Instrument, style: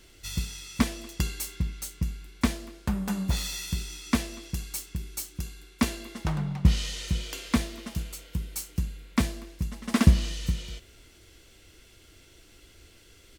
drum kit, pop